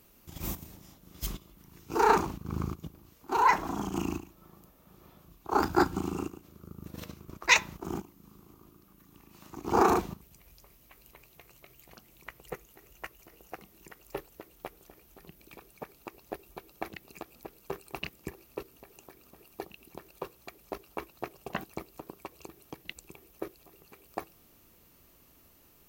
This is Penny, a 7 year old female black and white cat who was being very affectionate. Recorded her in the bathroom purring and rubbing on the mic. 50 second in, I put the mic up to her chest while purring. Then at 1 and a half mins, I recorded her drinking water out of the sink.
Hopefully someone finds good use for her sounds. I can always get more, and her brother as well.
Mew, drinking, Cat, Meow, Purrrr, Puring, animal, water, Kitty